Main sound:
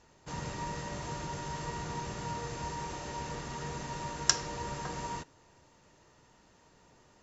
valve